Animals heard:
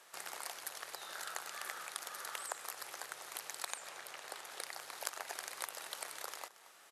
Tufted Titmouse